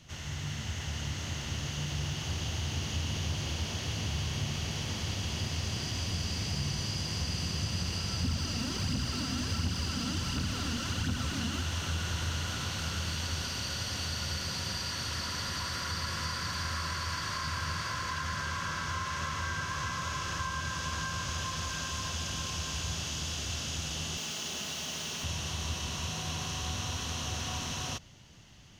Sound created from a field recording of my suburb.
air, atmosphere, emotion, gas, hiss, space, synthetic-atmospheres